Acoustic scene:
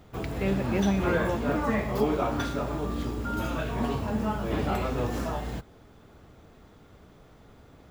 restaurant